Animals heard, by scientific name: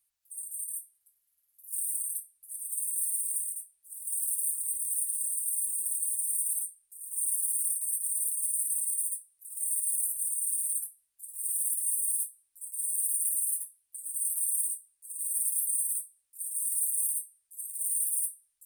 Calliphona koenigi